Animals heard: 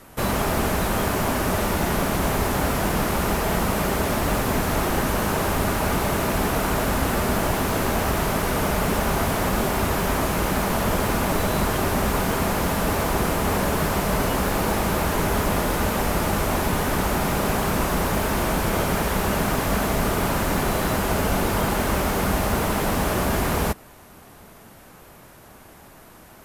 White-crowned Sparrow, unidentified bird